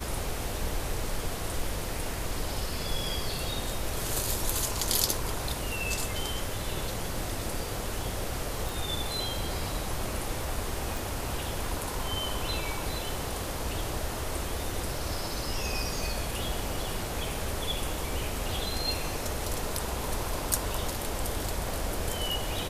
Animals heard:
Hermit Thrush, Hermit Warbler, Orange-crowned Warbler